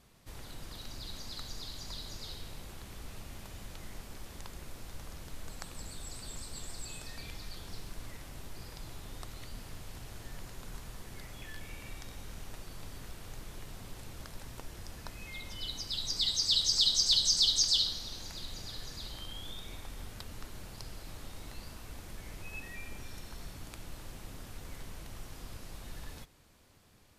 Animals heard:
Black-and-white Warbler, Eastern Wood pewee, Ovenbird, White-throated Sparrow, Wood Thrush